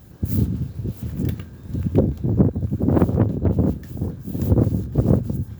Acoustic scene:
residential area